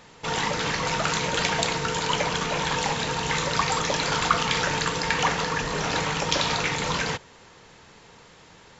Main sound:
pump